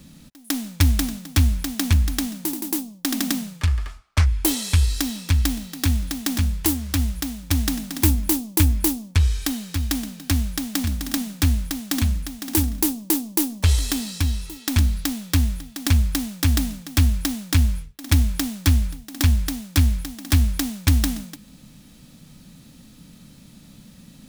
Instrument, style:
drum kit, jazz